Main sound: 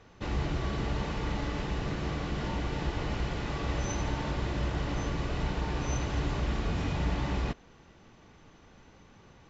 fan